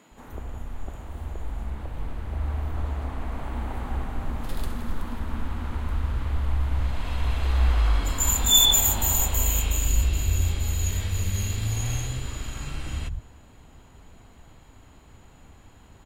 london traffic
recorded with m-audio and soundman mics near bayswater.
ambiance, city, london, traffic